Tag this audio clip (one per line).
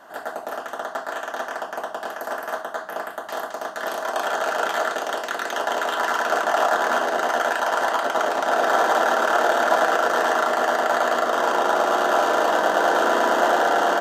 breakup
distortion
electric
electricity
feedback
guitar
miniamp
overdrive